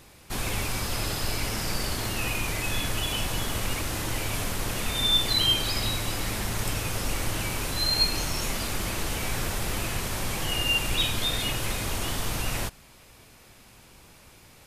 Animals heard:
Black-headed Grosbeak, Hermit Thrush, Orange-crowned Warbler